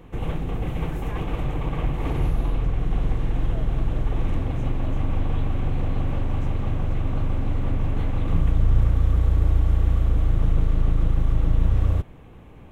Boat 2022-05-03 19.36.33 In1
Short boat trip to cross the Aberdeen Typhoon Shelter(Aberdeen to Ap Lei Chau) in Hong Kong. Recorded with Sennheiser AMBEO Smart Headset.
field-recording, boat, Hong-Kong, Binaural